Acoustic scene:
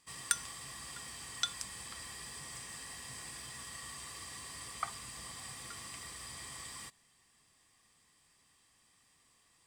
kitchen